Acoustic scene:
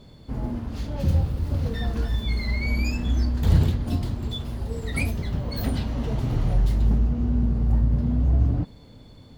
bus